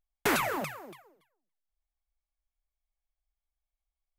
8-Bit style retro style blaster gun sound made with a vintage Yamaha PSR-36 synthetizer.
Processed in DAW with various effects and sound design techniques.